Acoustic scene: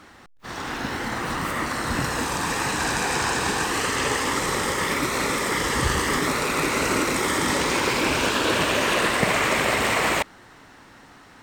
park